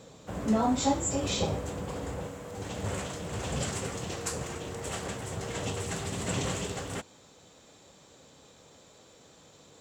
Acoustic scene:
bus